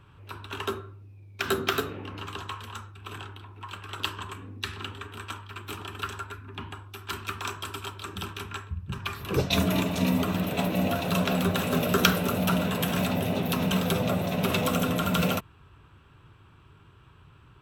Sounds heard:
keyboard typing, running water